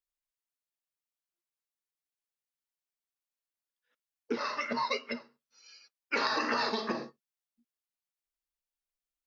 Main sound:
cough